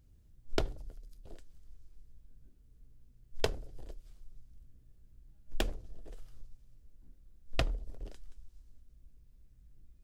46-Hit Soccer Ball Mannequin
Hit Soccer Ball Mannequin